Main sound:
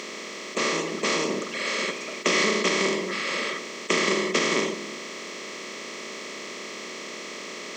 cough